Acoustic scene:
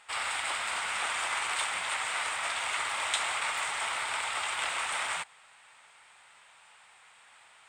street